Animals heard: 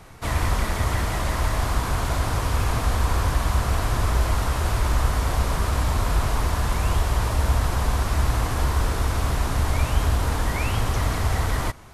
Northern Cardinal